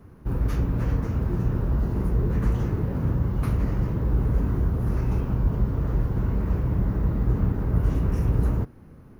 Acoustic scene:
subway station